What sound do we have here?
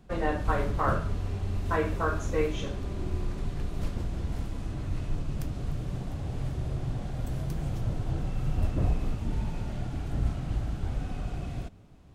Subway train ride. Car interior.
subway, train